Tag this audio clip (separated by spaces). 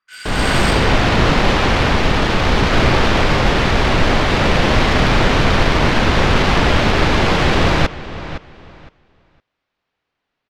hinge squeak door